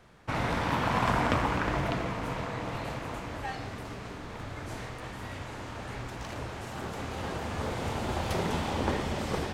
traffic light slow cobblestone intersection Oaxaca, Mexico
Mexico, light, traffic, intersection, slow, Oaxaca, cobblestone